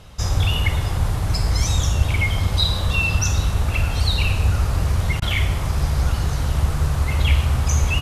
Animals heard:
Gray Catbird